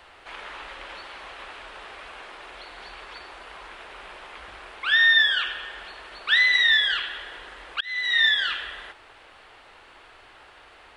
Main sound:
bird chirp